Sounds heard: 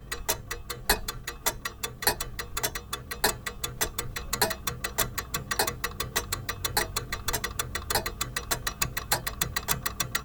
tick